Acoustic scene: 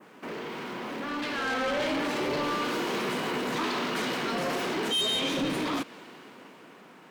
subway station